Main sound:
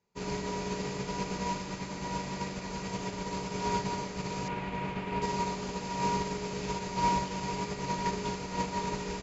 pump